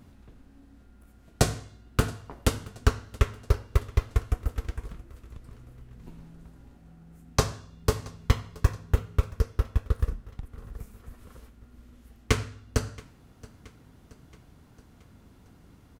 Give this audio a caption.
ball basketball drop
ball bounce basketball drop
drop, basketball, bounce, ball